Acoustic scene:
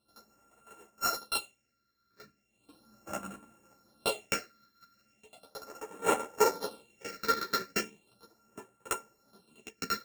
kitchen